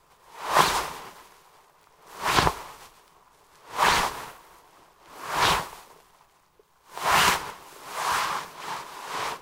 fabric movement suit
fabric/clothes movement (Foley)- suit jacket.
MKH60-> ULN-2.
clothes, fabric, Foley, jacket, movement, suit